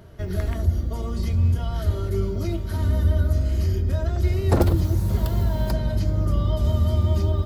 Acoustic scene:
car